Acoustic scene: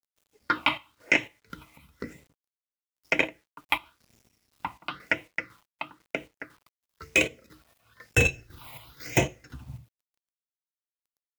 kitchen